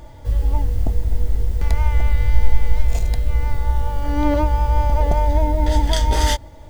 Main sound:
mosquito